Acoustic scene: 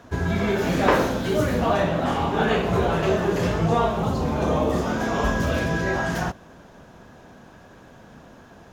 restaurant